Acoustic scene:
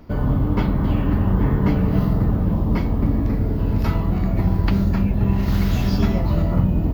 car